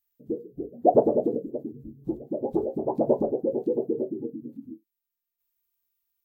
Wobble Board: repeatedly flipping a hardboard at various speeds.
hardboard, OWI, Wobble, Wobble-board